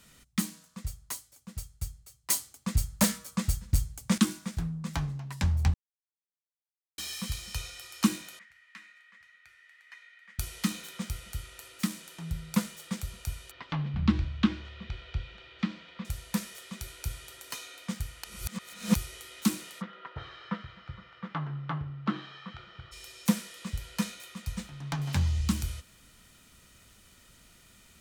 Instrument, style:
drum kit, middleeastern